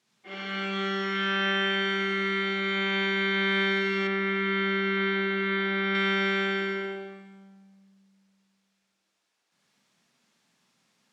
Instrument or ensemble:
viola